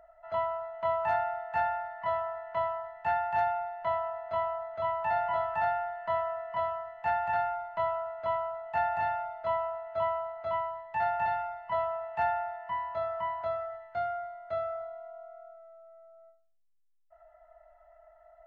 A simple piano melody created for the Music Stock of CANES Produções.
I can't describe this piece, it starts calm, then the chase feeling kicks in. Could work as a suspenseful scene as well. But you're the directors, have fun!
film, soundtrack, cinematic, chase, sting, movie, driving, loop